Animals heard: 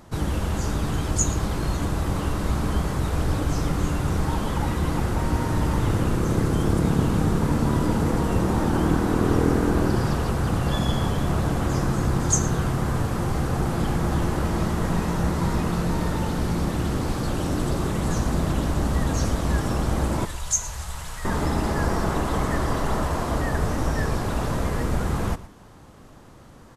Great Kiskadee, Rufous-capped Warbler, Rufous-naped Wren